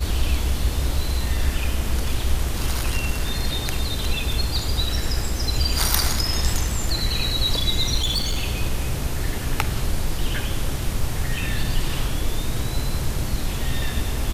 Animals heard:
Blue Jay, Eastern Wood pewee, Hermit Thrush, Winter Wren